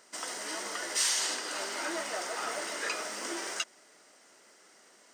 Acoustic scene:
restaurant